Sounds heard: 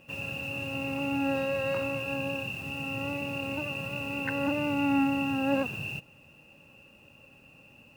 cricket, buzz, insect, wild animals, animal